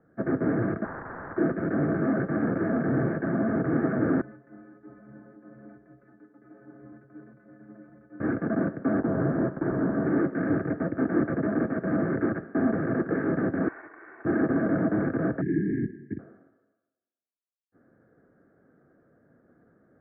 Recorded myself pulling on a balloon on GarageBand and edited the sound to make it sound like static. Enjoy!
Balloon, GarageBand, Scratch, Static